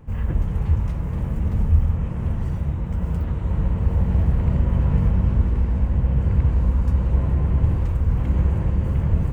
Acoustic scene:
bus